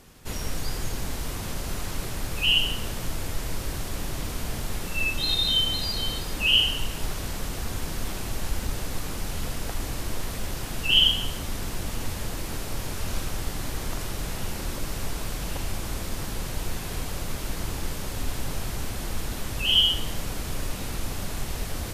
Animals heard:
Hermit Thrush, Veery